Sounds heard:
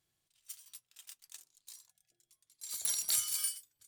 cutlery and silverware, domestic sounds and home sounds